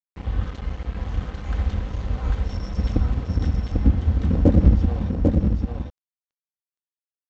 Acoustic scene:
residential area